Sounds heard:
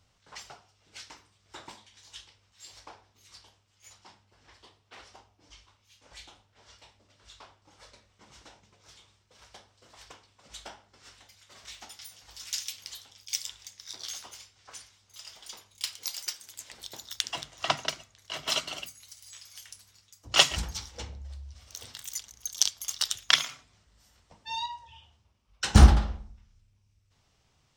door open close, footsteps, keychain